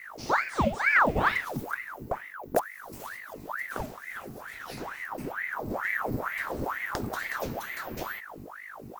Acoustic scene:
elevator